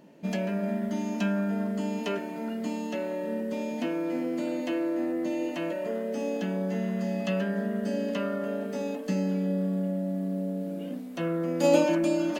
String eckoz
Uneek guitar experiments created by Andrew Thackray